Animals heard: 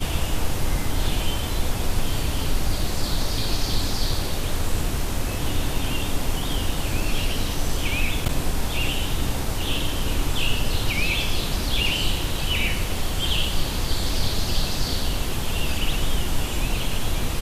Hermit Thrush, Ovenbird, Red-eyed Vireo, Scarlet Tanager